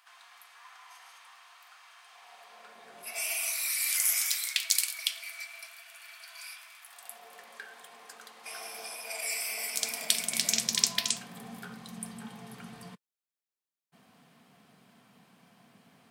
Water Faucet 2
hygiene, dental, cleaning, water